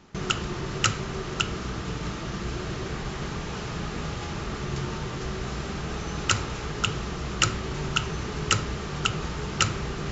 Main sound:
valve